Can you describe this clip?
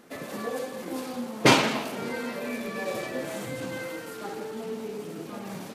flute in subway
passing a flute player in the berlin subway
subway, going, flute, by, passing